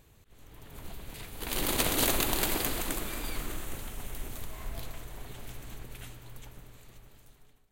121003 Pigeon flock fly away, wing flaps, Toronto
Flock of pigeons flies away, wind flaps, urban. Sony M10. 2012.